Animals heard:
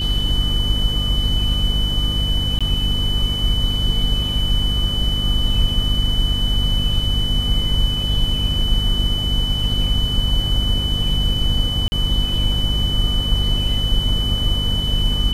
Black-throated Green Warbler, Hermit Thrush, Ovenbird, Red-eyed Vireo